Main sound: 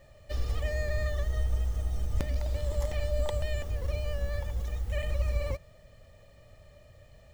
mosquito